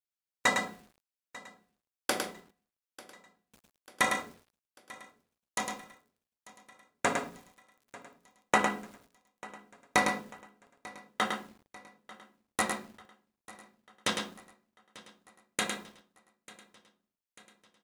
Wood rod hit floor
impact, wood, hit, foley